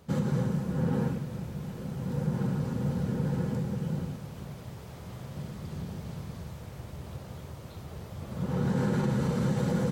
Spouting Horn Kauai
Poipu South island Kauai: Spouting Horn is a jet of water which can be seen shooting up from the sea like a geyser. A gurgling and groaning noise accompanies this display.